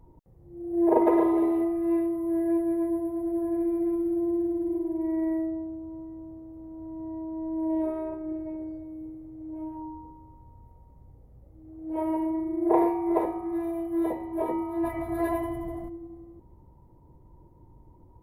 Spinning an antique propeller while exploring an architectural salvage shop. It makes a beautiful droning sound.